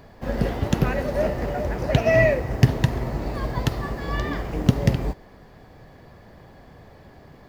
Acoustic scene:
park